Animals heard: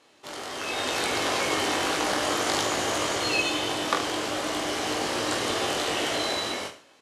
Black-capped Chickadee, Tufted Titmouse, Wood Thrush